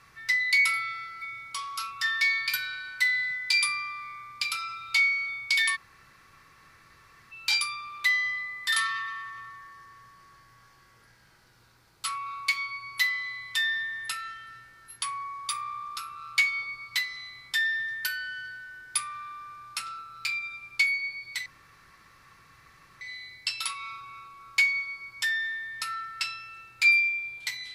A fairly old plastic Santa head music box that plays jingle bells as his head spins around. This is the long controlled version recorded in the laundry room with the DS-40.